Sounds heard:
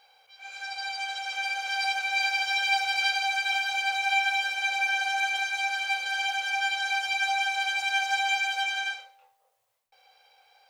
bowed string instrument, musical instrument, music